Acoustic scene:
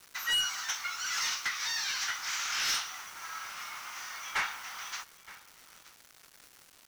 bus